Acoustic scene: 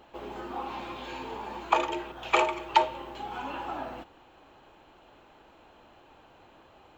cafe